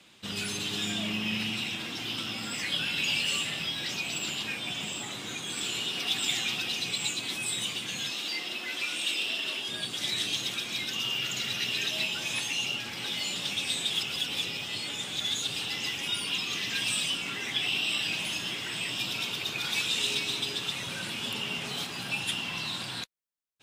birds going absolutely crazy pt. 1
bird, birds, birdsong, field-recording, forest, nature, spring